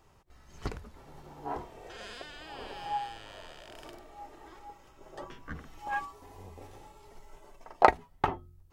Wooden door 2
close, closing, door, open, opening, squeaky, wooden